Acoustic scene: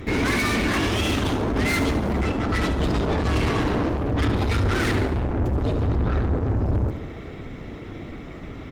residential area